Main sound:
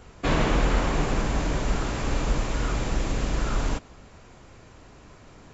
valve